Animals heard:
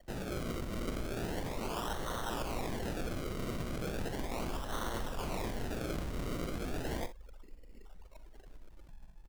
Hauxwell's Thrush